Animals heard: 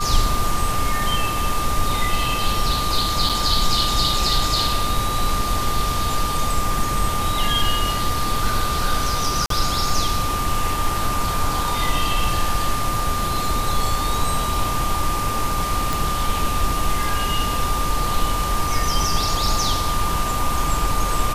American Crow, Blackburnian Warbler, Chestnut-sided Warbler, Eastern Wood pewee, Ovenbird, Red-eyed Vireo, Wood Thrush